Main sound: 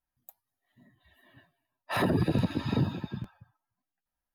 sigh